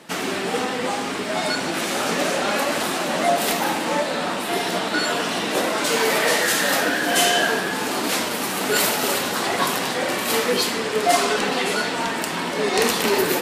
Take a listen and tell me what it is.
Checkouts at large superstore. Sound of bags being packed, scanners, those stupid self service checkouts and more. Recorded with a 5th-gen iPod touch. Edited with Audacity.